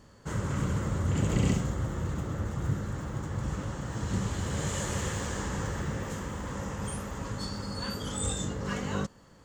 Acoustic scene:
bus